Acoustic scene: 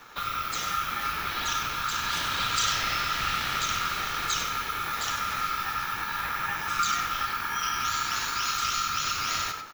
park